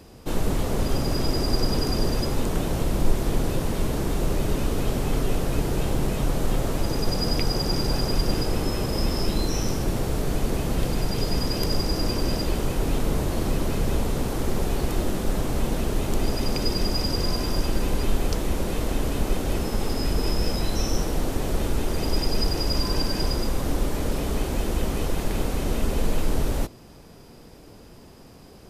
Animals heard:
Black-throated Green Warbler, Dark-eyed Junco, Red-breasted Nuthatch